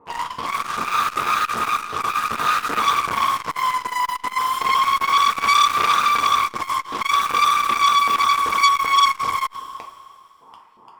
Wind Arctic Storm Breeze-015
Winter is coming and so i created some cold winterbreeze sounds. It's getting cold in here!
Arctic, Breeze, Storm, Wind, Cold, Windy